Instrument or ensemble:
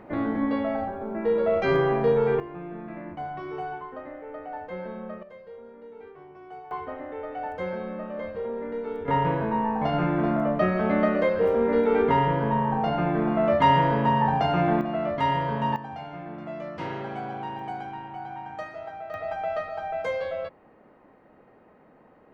solo piano